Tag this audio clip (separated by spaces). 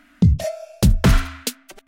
loop syncopated drum 140bpm dubstep